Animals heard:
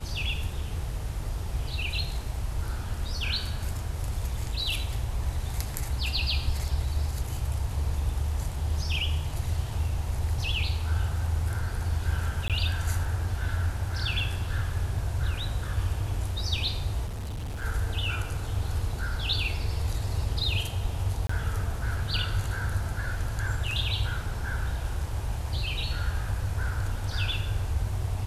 American Crow, Red-eyed Vireo